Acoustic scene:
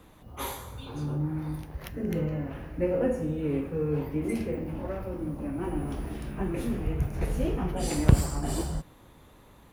elevator